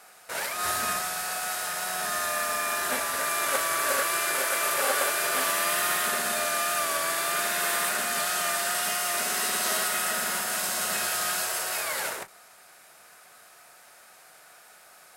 Chainsaw Stihl MSA 200 C
Cutting big piece of wood with the battery powered chainsaw from Stihl.
chainsaw, battery, battery-powered, electric, stihl, kettensaege, wood